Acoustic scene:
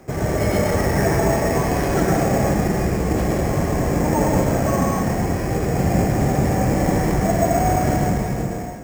subway